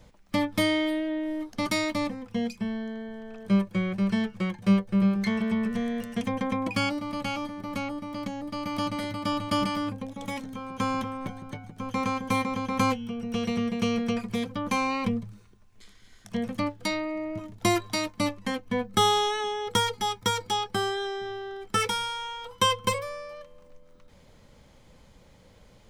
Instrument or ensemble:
acoustic guitar